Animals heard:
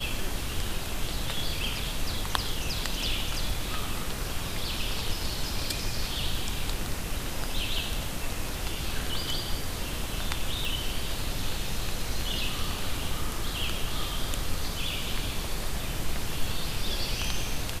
American Crow, Black-throated Blue Warbler, Ovenbird, Red-eyed Vireo